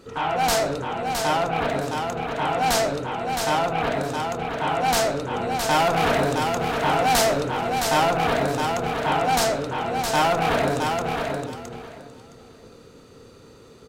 hey listen pal, I really don't appreciate you coming here. I truly don't. If you dare cross me, that's fine.
afraid, spectre, impending, imaginair, atmos